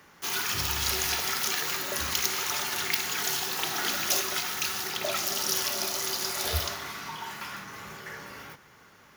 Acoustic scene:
restroom